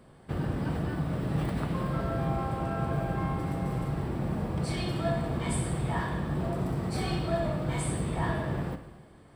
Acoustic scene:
subway